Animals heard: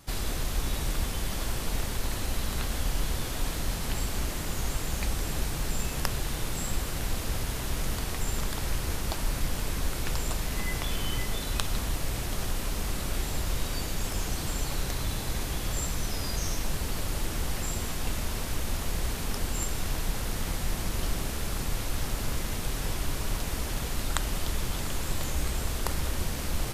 Black-and-white Warbler, Black-throated Green Warbler, Golden-crowned Kinglet, Hermit Thrush, White-throated Sparrow, Winter Wren